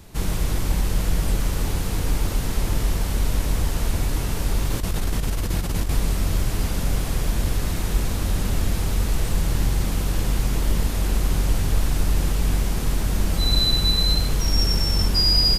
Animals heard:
White-throated Sparrow